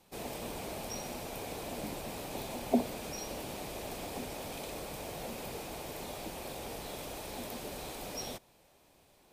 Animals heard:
Cinnamon-chested Bee-eater